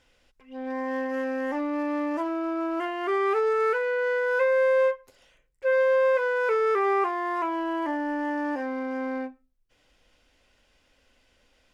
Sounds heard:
wind instrument and woodwind instrument, musical instrument, music